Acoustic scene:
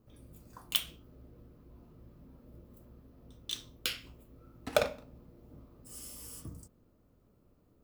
restroom